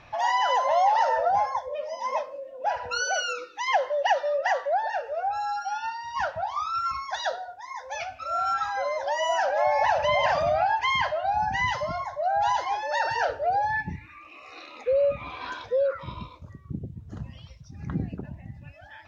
Recorded with an Alcatel OneTouch Flint at a Gibbon sanctuary in southern California. Gibbons are matriarchal, and each group has its own call. You can hear some other visitors of the sanctuary in addition to the gibbon calls.